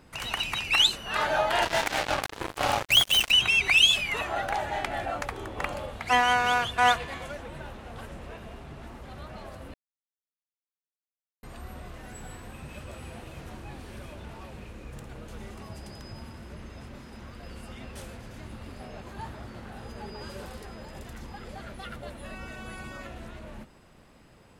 Marcha estudiantil 14 julio - 12 ultimos gritos
últimos gritos.
Paco, entiende, no somos delincuentes,
el unico que roba es el presidente.
Ohh, nos portamos bien, super bien
a ver a ver quien lleva la batuta.
poropopo,
a los verdes me los fumo
santiago, nacional, exterior, lejos, people, calle, crowd, marcha, gritos, paro, protesta, protest, gente, chile, strike